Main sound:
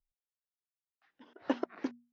cough